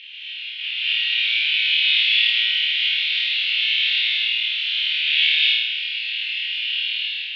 Hi! This is my first upload. This is a recording on a BBb Tuba of an A natural (below staff), a low B natural (also below), and an F natural (below again).
Edited for ominous-ness with EXPStudio AudioEditor and CyberLink WaveEditor. Mostly an experiment in those suites.
Sorry for low quality/wrong pitches!
not-good, stupid, scary, ominous, fog-horn, alien, war-of-the-worlds, tripod, monster, foghorn, horn, roar, mech, tri-pod, tuba, fail